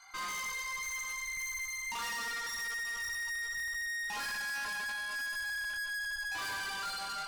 Part of the Beta loopset, a set of complementary synth loops. It is in the key of C minor, following the chord progression Cm Bb Fm G7. It is four bars long at 110bpm. It is normalized.